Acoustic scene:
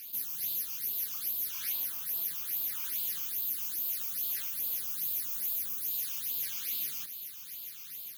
restroom